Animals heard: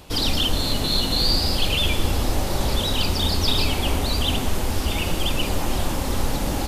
Black-throated Blue Warbler, Mourning Warbler, Red-eyed Vireo, Yellow-rumped Warbler